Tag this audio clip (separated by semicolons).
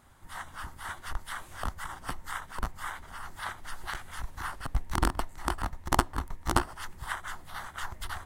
field-recordings; sound